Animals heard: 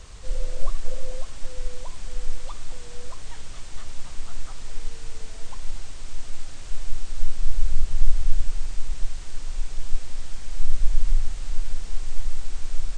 Hawaiian Petrel